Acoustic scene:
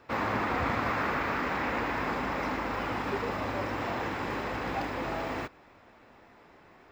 street